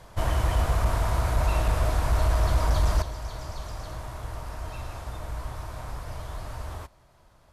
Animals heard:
Gray Catbird, Northern Cardinal, Ovenbird